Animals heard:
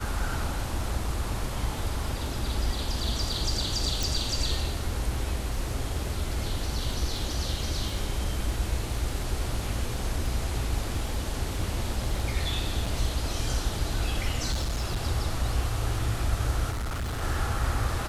American Crow, Gray Catbird, Ovenbird, Yellow Warbler